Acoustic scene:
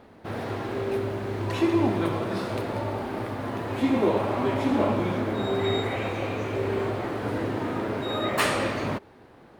subway station